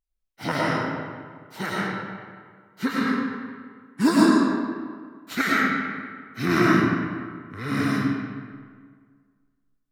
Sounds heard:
human voice